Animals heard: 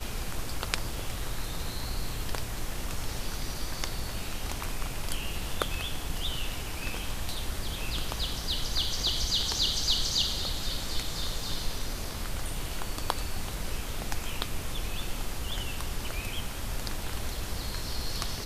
Black-throated Blue Warbler, Black-throated Green Warbler, Ovenbird, Scarlet Tanager